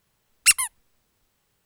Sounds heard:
squeak